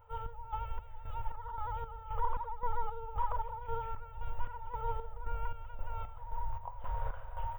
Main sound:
mosquito